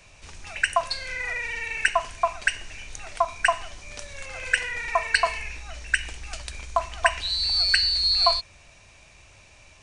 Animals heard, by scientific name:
Dendropsophus nanus, Elachistocleis matogrosso, Leptodactylus podicipinus, Physalaemus albonotatus, Physalaemus cuvieri, Physalaemus nattereri